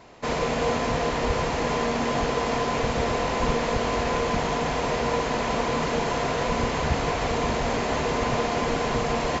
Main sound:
fan